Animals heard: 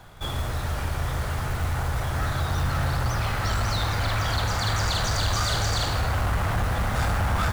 American Crow, Common Yellowthroat, Gray Catbird, Ovenbird